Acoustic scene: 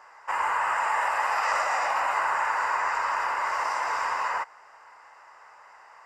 street